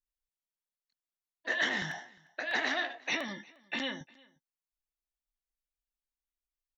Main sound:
throat clearing